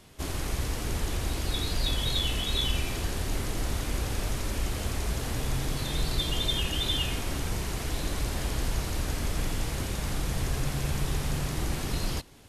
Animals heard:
Veery